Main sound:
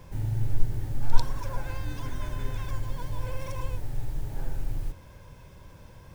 mosquito